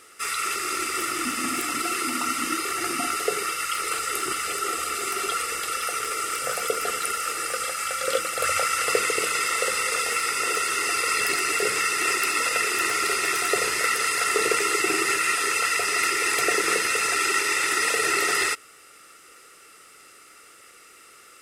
Tap water-20120409-212954
Tap water running with economizer, at different temperatures and pressures. Includes tube gurgling when turned off. Recorded with Tascam DR-40 internal mics Stereo X-Y.